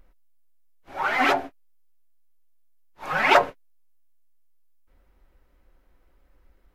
JBF Finger on speaker coverEdit
finger speaker cover
cover, finger, speaker